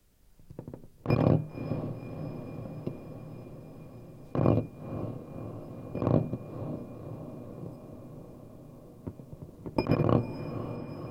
Golf ball in hole
A golf ball going into a hole . Recorded on a Zoom H6 Recorder.
ball, OWI, hole, golf, bounce, sport